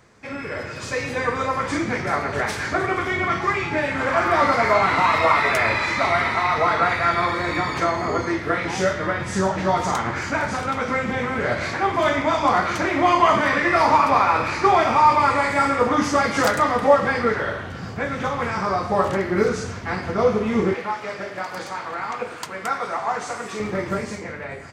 VA State Fair # 8 (Pig Races!)
The auctioneer-like announcer at the pig races.
fair, pig-race, state